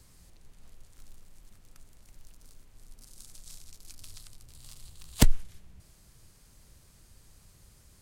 rustle.Foam Rip 1
recordings of various rustling sounds with a stereo Audio Technica 853A
foam, noise, rip, rustle, scratch